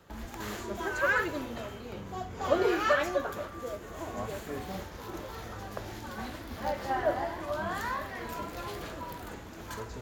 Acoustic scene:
crowded indoor